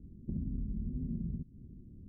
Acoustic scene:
elevator